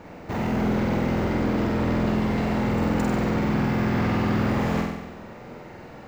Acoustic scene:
street